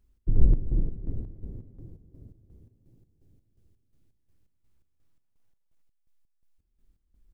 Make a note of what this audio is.
| - Description - |
Hard hitting sub bass sound
| - Made with - |
Harmor - Fl Studio.
For film projects or whatever I wanted.